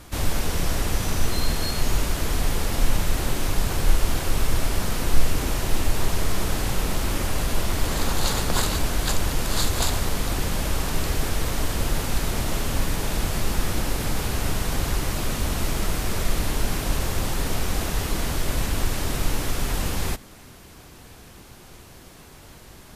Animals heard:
Black-throated Green Warbler